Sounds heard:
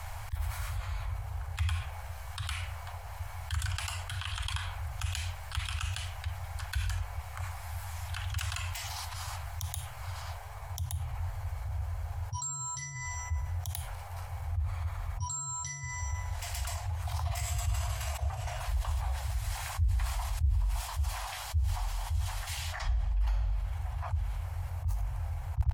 door open close, footsteps, keyboard typing, phone ringing